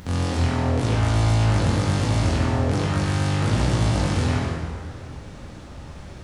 Fake Moog
This is a Moog style bass created using Native Instruments Monak.
Electric-Dance-Music, Music